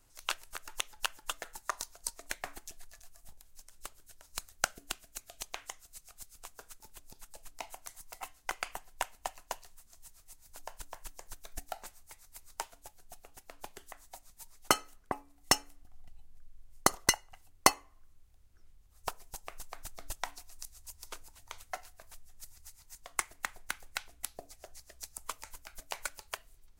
sand in a jar for you
Shaker sixteenths rhythm, sand in a jar.
Recorded with m-audio Microtrack II / T-mic
stereo-field, clang, sixteenths, shaker, repetitive, clack, metal